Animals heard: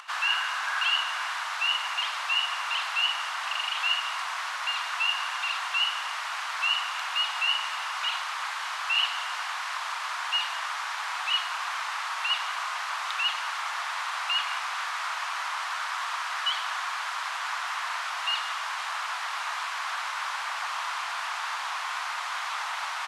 American Crow